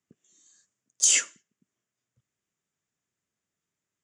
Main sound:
sneeze